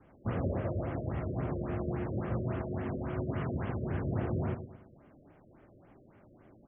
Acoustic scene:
bus